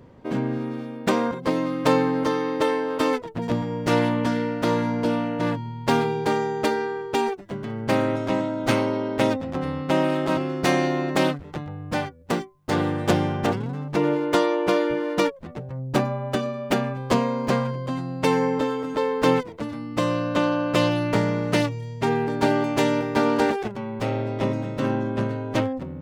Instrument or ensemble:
acoustic guitar